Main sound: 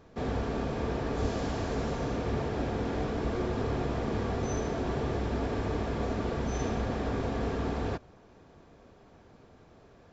fan